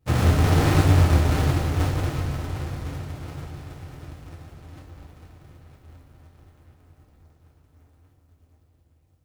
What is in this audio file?
Sound of a huge machine powering down, or a large spaceship landing or descending, with a bit of a reverb tail.